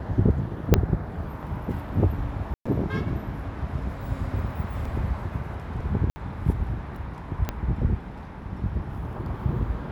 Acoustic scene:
street